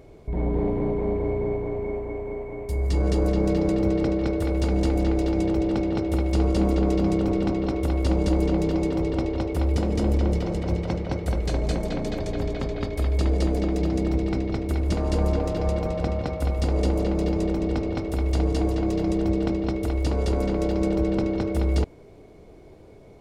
Slow Mellow Suspense (They're Going to Get You!)
This is the send (bus) track from a song I wrote. It would be useful in spooky moments. When the drums kick in, you can imagine that a person's fears (which they had been pondering) are suddenly coming true and you are being chased, or running away, trying to get away from something unpleasant. good luck !